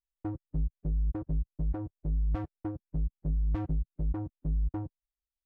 gl-electro-bass-loop-015
This loop was created using Image-Line Morphine synth plugin
bass, dance, electro, electronic, loop, synth, techno, trance